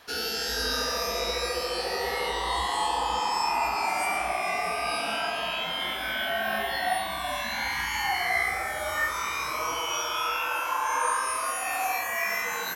Fun with Bitmaps & Waves! Sweet little program that converts bitmap photos into sound! Added some reverb and stereo affects in Ableton.
bitmaps-and-waves, ambiance, ambient, background, atmosphere, trees, ambience, image-to-sound, soundscape, electronic, sci-fi